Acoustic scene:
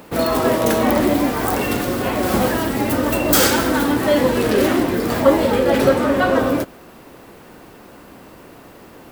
crowded indoor